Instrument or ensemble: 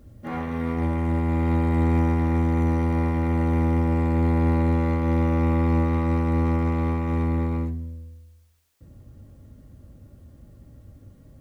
cello